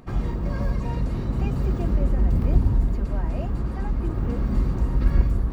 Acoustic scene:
car